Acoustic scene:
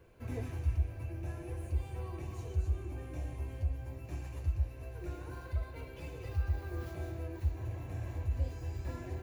car